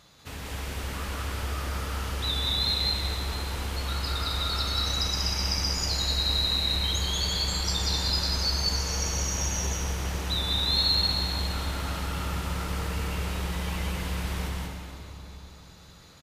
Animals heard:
American Crow, American Robin, Eastern Wood pewee, Veery, Winter Wren